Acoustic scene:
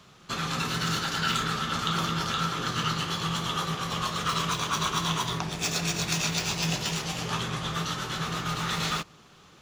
restroom